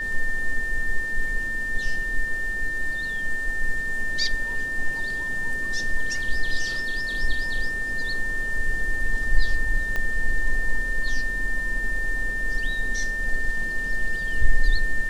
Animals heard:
Chinese Hwamei, Hawaii Amakihi